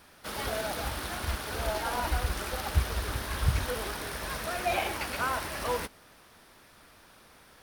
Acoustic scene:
park